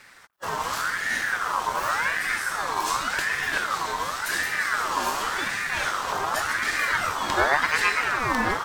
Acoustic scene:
restaurant